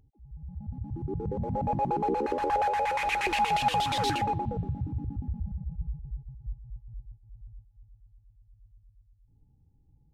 Digi Sweeper 1
Radio Style Sweeper Created in Logic Pro X using the ES1 Synth. Modification of the Bright Swell Pad